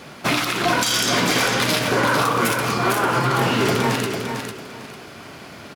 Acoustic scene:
crowded indoor